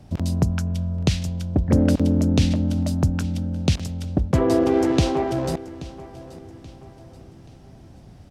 Live Recording Using:
Arturia Minibrute
Arturia Drumbrute
Korg M3
Novation Circuit
analog, arturia, beat, dance, digital, drum, drum-loop, drums, electro, electronic, experimental, funky, groove, happy, hardware, house, improvised, korg, light, live, lofi, loop, music, noise, novation, percussive, quantized